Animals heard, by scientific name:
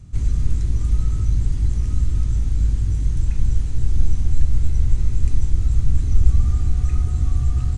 Leptodactylus podicipinus